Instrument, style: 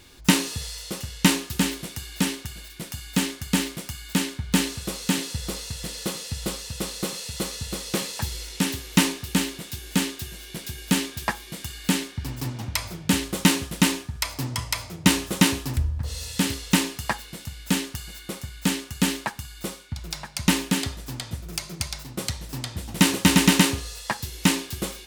drum kit, afrocuban